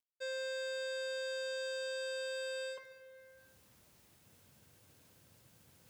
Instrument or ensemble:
accordion